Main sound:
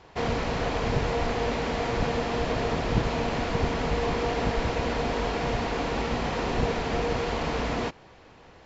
fan